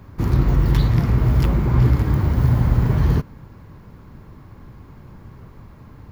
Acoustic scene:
park